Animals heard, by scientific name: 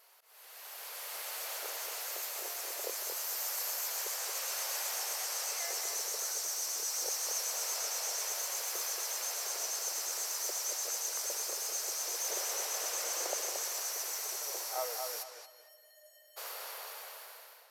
Neotibicen linnei